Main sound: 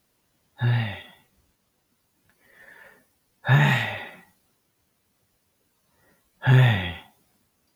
sigh